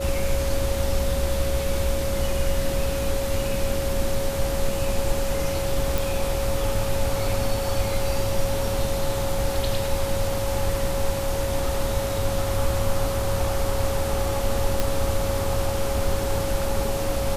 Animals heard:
American Robin, Black-throated Green Warbler, Wood Thrush